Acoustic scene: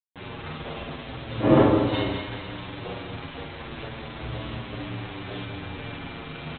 restaurant